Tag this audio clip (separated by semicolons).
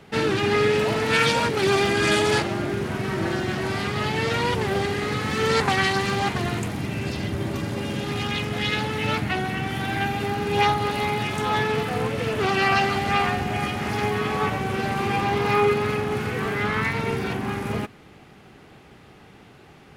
Atmosphere; Bikes; Drive; Field-Recording; Outdoors; Race; Racing; Sport